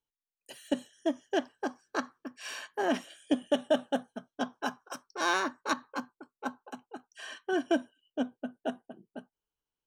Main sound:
laughter